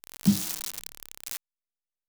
Fat Snare EASY 005
This is The Fat Snare of God expanded, improved, and played with rubber sticks. there are more softer hits, for a better feeling at fills.
kit, realistic, drum, snare, fat, rubber, sticks, god